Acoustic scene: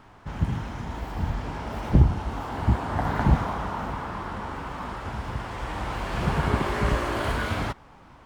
street